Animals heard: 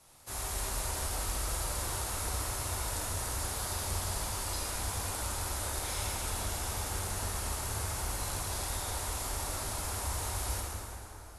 Common Grackle